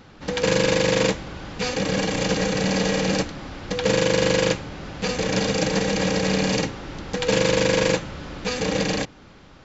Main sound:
slide rail